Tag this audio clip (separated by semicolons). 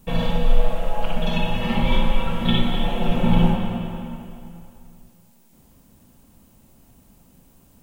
drain; submerged; water